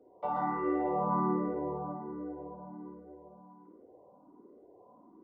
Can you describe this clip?
A short fanfare to play when a task is finished successfully. 3 of 3